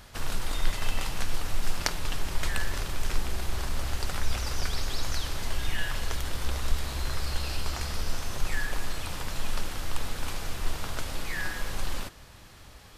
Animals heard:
Black-throated Blue Warbler, Chestnut-sided Warbler, Veery, Wood Thrush